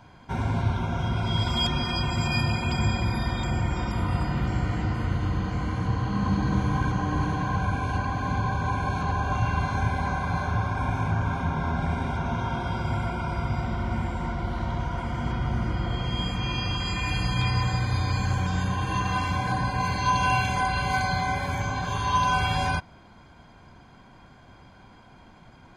Wind chimes - Sound Design
Recording of windchimes and then processed in software.
Windchimes, Atmospheric, Soundscape